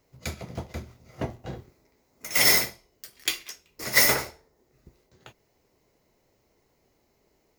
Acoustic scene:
kitchen